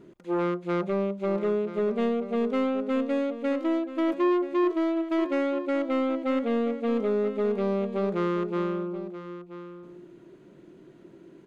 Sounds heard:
wind instrument and woodwind instrument, musical instrument, music